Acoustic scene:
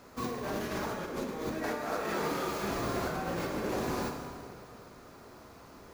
crowded indoor